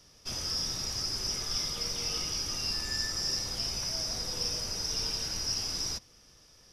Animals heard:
Bluish-fronted Jacamar, Striped Cuckoo, Undulated Tinamou, White-winged Becard, unidentified bird